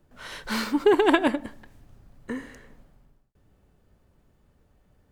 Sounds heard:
laughter, human voice